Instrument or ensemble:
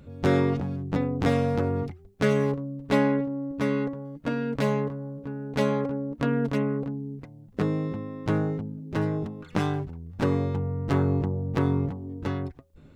acoustic guitar